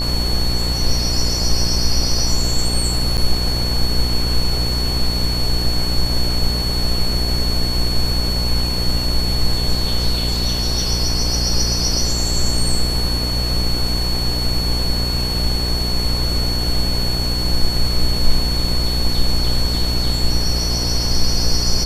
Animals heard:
Blackburnian Warbler, Ovenbird